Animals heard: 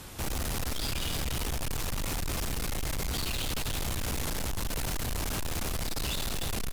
Red-eyed Vireo